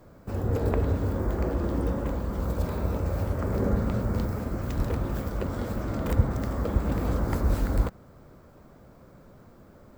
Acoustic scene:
park